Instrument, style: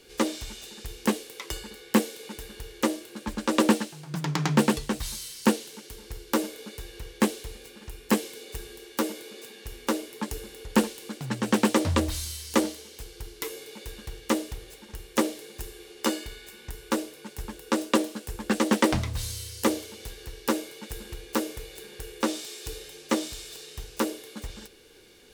drum kit, rock